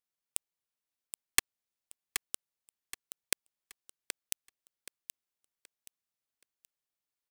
Variations of a wall heater switch being turned on and off.
click, button, heater, switch